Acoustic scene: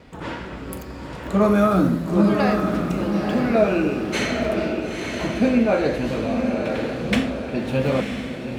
restaurant